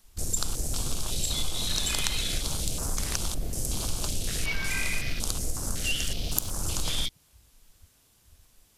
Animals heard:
Veery, Wood Thrush